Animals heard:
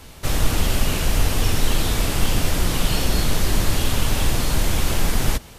Black-throated Green Warbler, Red-eyed Vireo